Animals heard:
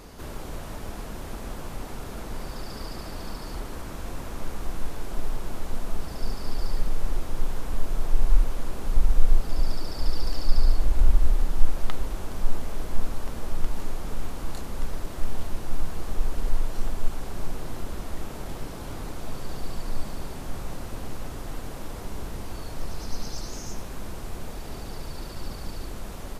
Black-throated Blue Warbler, Dark-eyed Junco